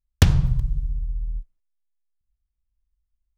Kick Of God Wet 029
kit, drum, pack, set, drumset